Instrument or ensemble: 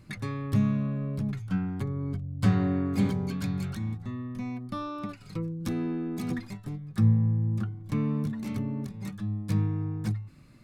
acoustic guitar